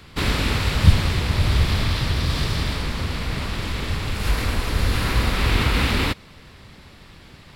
porto 22-05-14 waves during a storm, wind, walking
Breaking waves in a stormy day with wind, sand beach. Walking away with changes in soundscape